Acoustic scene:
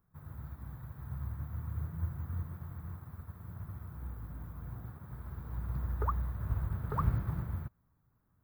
residential area